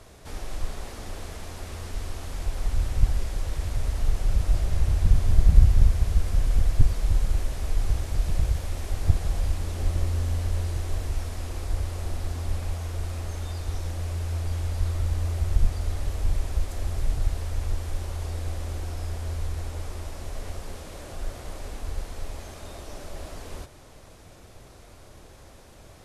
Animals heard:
American Goldfinch, Red-winged Blackbird, Song Sparrow